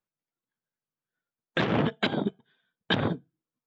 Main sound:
cough